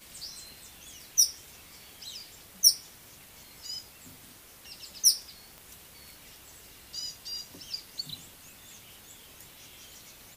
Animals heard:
Gray-backed Camaroptera, Red-headed Weaver